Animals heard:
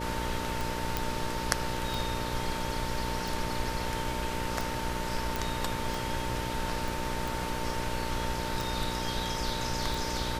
Black-capped Chickadee, Ovenbird